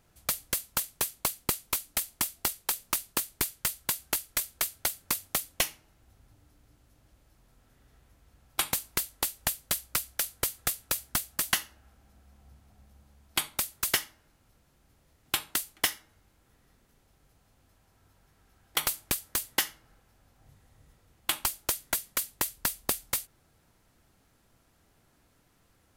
Kitchen gas stove electric igniter
Classic electric igniter of the 70s kitchen gas stove.
gas, electric, ignition, household, kitchen, igniter, stove, discharge